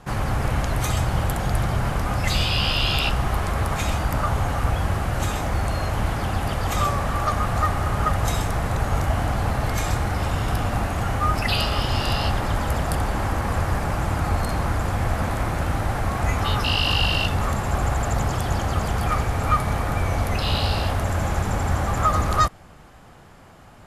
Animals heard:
Canada Goose, Common Grackle, Red-winged Blackbird